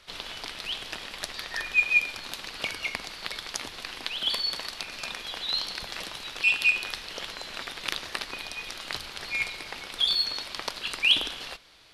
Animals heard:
Iiwi